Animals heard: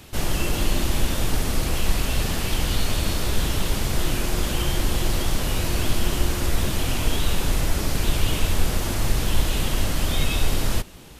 Black-throated Green Warbler, Red-eyed Vireo, Wood Thrush